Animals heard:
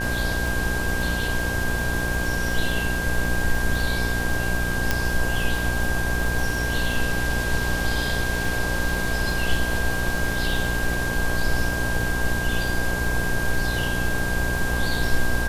Red-eyed Vireo